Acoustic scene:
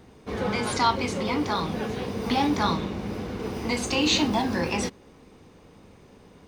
subway